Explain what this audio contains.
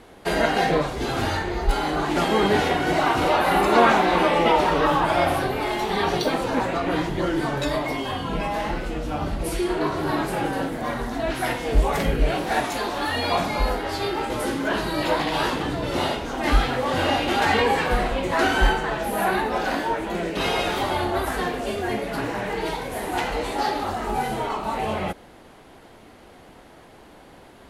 ambience - restaurant
The ambience in a busy restaurant.
People, Restaurant